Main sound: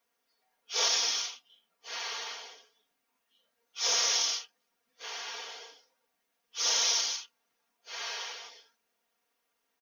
sigh